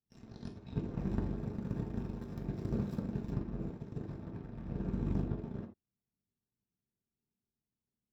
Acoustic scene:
bus